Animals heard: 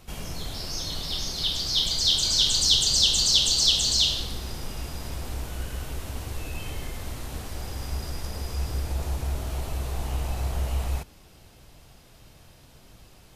American Robin, Blue Jay, Common Yellowthroat, Dark-eyed Junco, Ovenbird, Wood Thrush